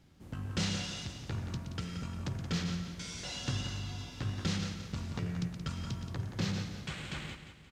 Cass 011 A CisBack Loop01
While looking through my old tapes I found some music I made on my Amiga computer around 1998/99.
This tape is now 14 or 15 years old. Some of the music on it was made even earlier. All the music in this cassette was made by me using Amiga's Med or OctaMed programs.
Recording system: not sure. Most likely Grundig CC 430-2
Medium: Sony UX chorme cassette 90 min
Playing back system: LG LX-U561
digital recording: direct input from the stereo headphone port into a Zoom H1 recorder.
Amiga, Amiga500, bass, chrome, collab-2, Loop, Sony, synth, tape